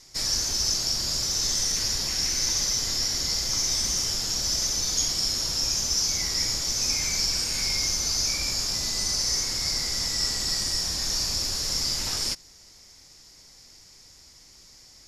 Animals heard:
Black-faced Antthrush, Buff-breasted Wren, Hauxwell's Thrush, unidentified bird